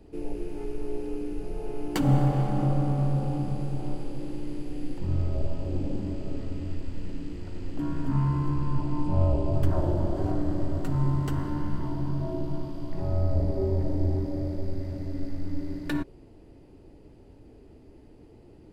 Piano Morte 1
Samples of a prepared piano recorded live to disk in Logic with electronic processing, subsequently edited in BIAS Peak.
detuned, digital-processing, electronic-processing, extended-piano, melodic-fragment, piano, prepared-piano, soundscape